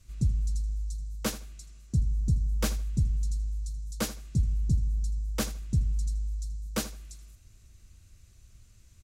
Conscience Pilot Drumloop
Made on FL studio 11
Written and Produced by: Nolyaw
Sample from "Conscience Pilot" link below
Tempo: 87bpm
If you do use these samples, just remember to give me a shout out.
1love_NLW
music, original, recording